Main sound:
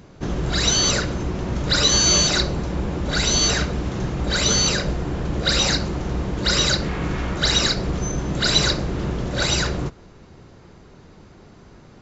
slide rail